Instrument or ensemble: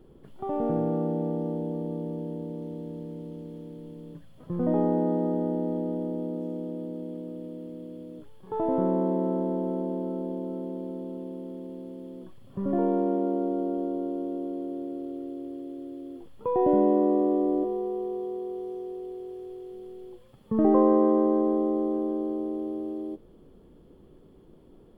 electric guitar